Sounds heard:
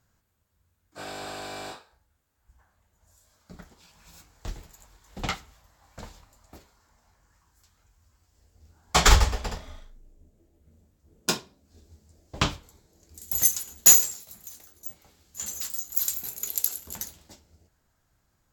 bell ringing, door open close, footsteps, keychain, light switch